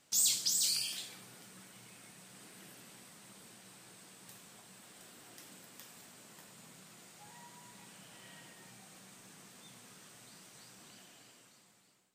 recorded on IPhone 4S on Tenayama Hiking Trail in Kagoshima City, Japan
cicada, birds, background, nature